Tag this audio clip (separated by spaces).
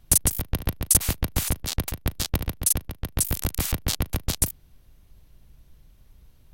electronic noise